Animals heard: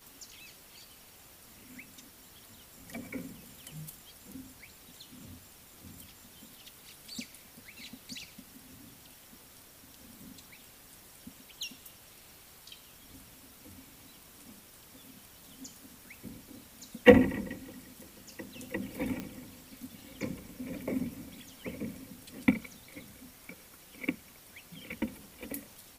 Bristle-crowned Starling, White-browed Sparrow-Weaver